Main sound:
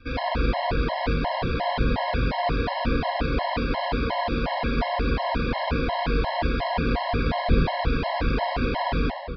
fan